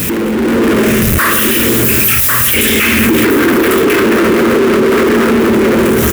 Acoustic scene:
restroom